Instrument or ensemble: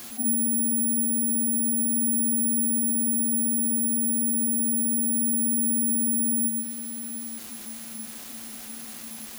renaissance organ